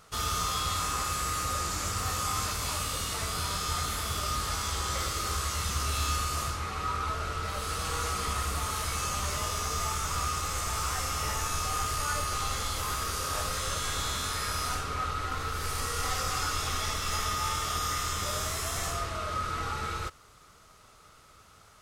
A home construction site in Bangkok, Thailand. An FM radio is also playing some advertisement.Recorded with Rode NT-1000 microphone with Audio Kontrol 1 audio interface.